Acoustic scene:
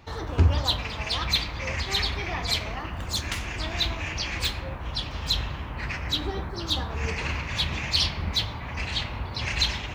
park